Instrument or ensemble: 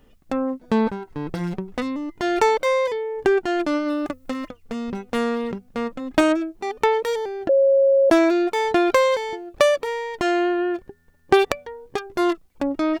acoustic guitar